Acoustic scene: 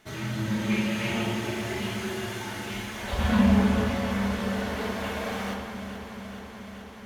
restroom